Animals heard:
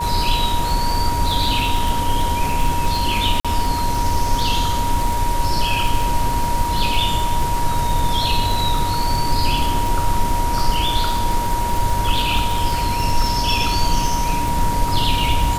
American Robin, Black-throated Blue Warbler, Black-throated Green Warbler, Red-eyed Vireo